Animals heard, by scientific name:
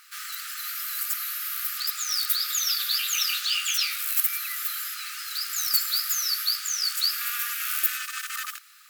Poecilimon nobilis